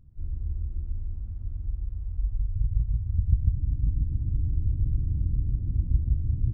Metal Board Wobble Stretch Ambience
A stretched out sample of a big wobbling metal board, good for spooky ambiences.
Stretch, Ambience, Metal, Board, Wobble